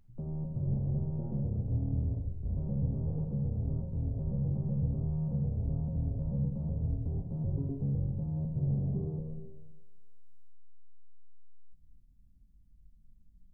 distorted square bassline
Distorted square synth bass melody
synth-melody, synthesizer-melody, distorted, melody, melodic, house, synthesizer-loop, loop, filtered, electronic, bass-melody, synth-loop, synth, 128bpm